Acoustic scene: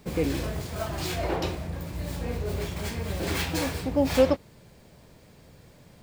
restaurant